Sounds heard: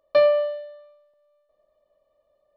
piano, keyboard (musical), musical instrument, music